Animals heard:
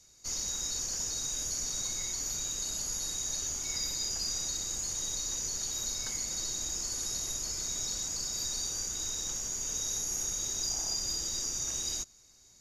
Spot-winged Antshrike